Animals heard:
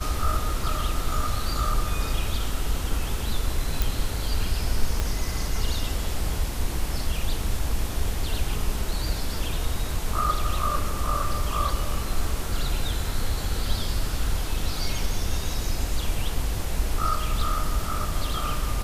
Black-throated Blue Warbler, Common Raven, Eastern Wood pewee, Hermit Thrush, Northern Parula, Red-eyed Vireo